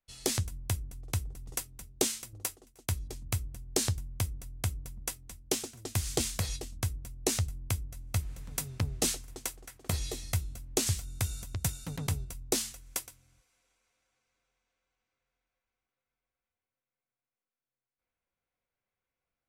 DubstepBeat SnakeFx
Quality Beat for dubstep, designed/processed generously, ready for use in songs around 130 bpm(not sure what bpm). Original, authentical and "never used". :D
120, 130, 140, 150, 160, artificial, Beat, complex, compressed, Drums, Dubstep, free, good, loop, Pro, processed, quality, special